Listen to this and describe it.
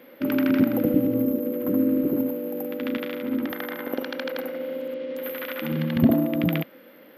MakeNoise-Morphagene-MotherMisty-AmbientReel
Ambient Reel for MakeNoise Morphagene